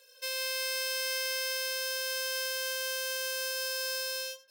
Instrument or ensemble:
harmonica-hohner-special